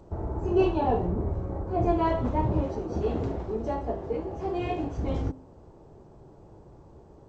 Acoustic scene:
bus